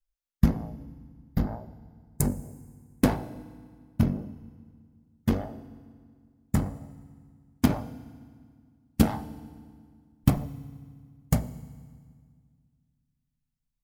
Plucking an Elastic Band
Plucking and pulling a rubber band to get some variation in the sound. Originally recorded as foley for a giant slingshot release. Recorded with a Zoom H4N.
bass, boing, bow-and-arrow, cartoon, cartoony, elastic, flick, pluck, pull, rubber, spring, stretch, thwip, twang, wobble